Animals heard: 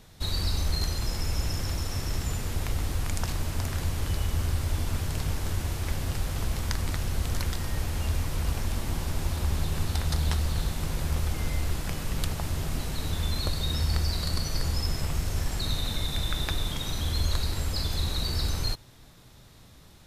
Hermit Thrush, Ovenbird, Winter Wren